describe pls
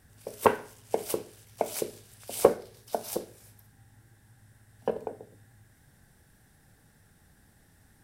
1019-chopping kale
Destemming and chopping kale on a wood cutting board.
cooking, chopping, vegtables, cutting-board